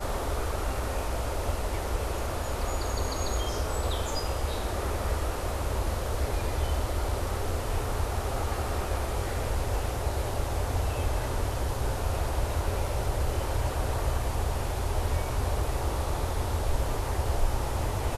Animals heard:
Song Sparrow, Wood Thrush